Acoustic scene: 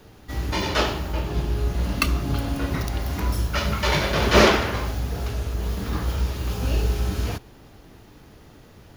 restaurant